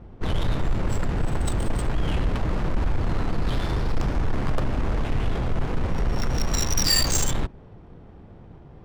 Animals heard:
Black-throated Blue Warbler, Black-throated Green Warbler, Blue-headed Vireo, Golden-crowned Kinglet